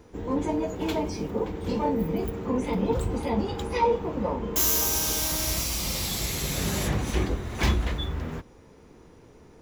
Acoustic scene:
bus